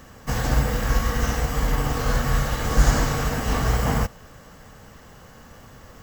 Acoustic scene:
elevator